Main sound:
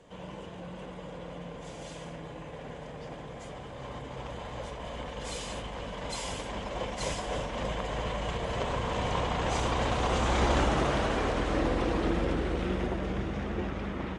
truck